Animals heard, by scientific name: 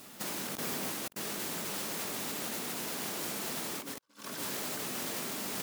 Acrometopa macropoda